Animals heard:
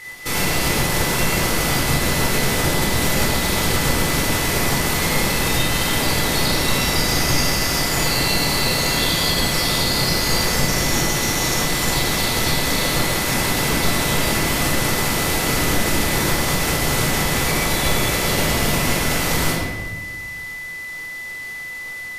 Common Yellowthroat, Hermit Thrush, Ovenbird, Red-breasted Nuthatch, Winter Wren